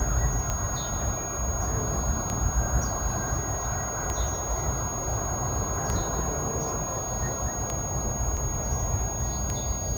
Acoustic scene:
park